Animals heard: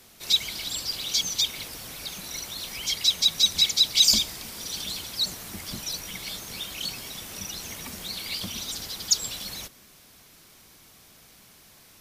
Scarlet-chested Sunbird, White-browed Sparrow-Weaver